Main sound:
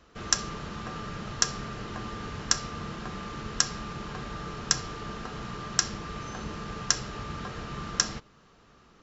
valve